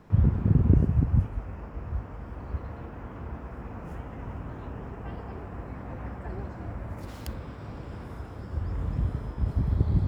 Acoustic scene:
residential area